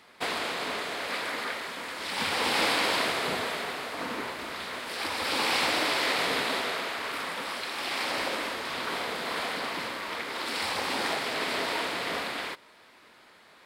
Auchmithie harbour
This recording was made on a sunny day in April, again on the east coast of Scotland at a place called Auchmithie, using the Sony HiMD MiniDisc Recorder MZ-NH 1 in the PCM mode and the Soundman OKM II with the A 3 Adapter. The beach was full of pebbles.